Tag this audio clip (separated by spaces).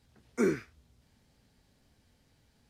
death dying Grunt hurt movies